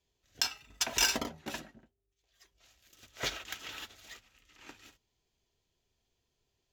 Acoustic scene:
kitchen